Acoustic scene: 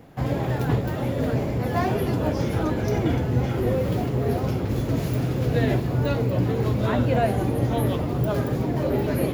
crowded indoor